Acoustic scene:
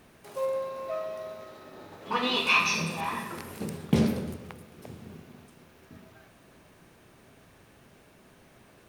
elevator